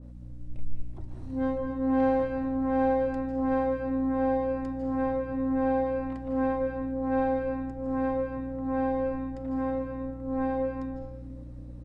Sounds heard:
organ, keyboard (musical), musical instrument, music